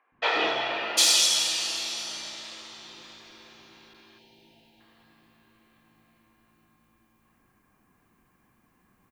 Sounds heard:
crash cymbal, cymbal, percussion, musical instrument, music